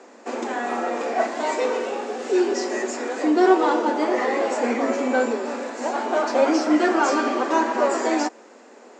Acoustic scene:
subway station